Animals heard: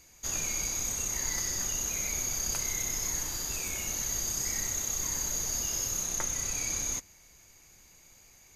Barred Forest-Falcon, Hauxwell's Thrush